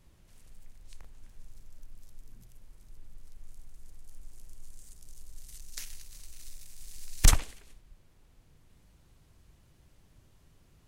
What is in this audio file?
rustle.Foam Rip 2
recordings of various rustling sounds with a stereo Audio Technica 853A
foam, noise, rip, rustle, scratch